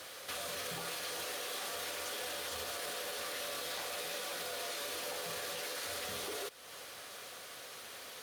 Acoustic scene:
restroom